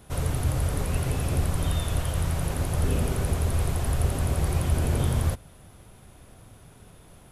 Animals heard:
Blue Jay